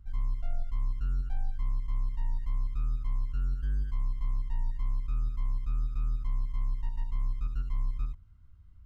This is version 2 of Chiptune heavy sound melody loop. This version has a lighter and clear sound. It is also looped 3 times and its loopable.
Thank you for the effort.